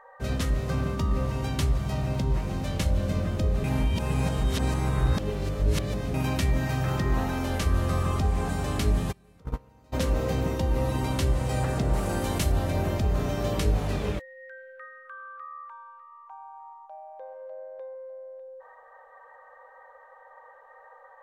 Deep Space Garage Band
ambient, cyberpunk, deep, garage-band, garageband, mysterious, techno